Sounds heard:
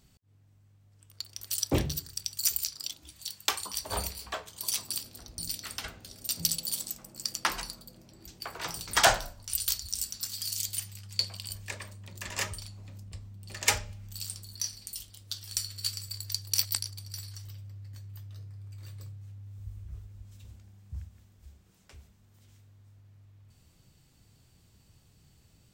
door open close, footsteps, keychain